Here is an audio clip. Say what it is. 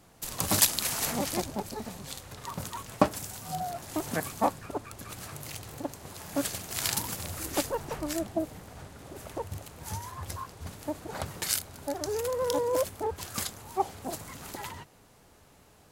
Chicken house2
Sounds of some happy chickens scratching around and eating.